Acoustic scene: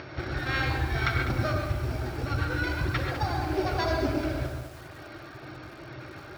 park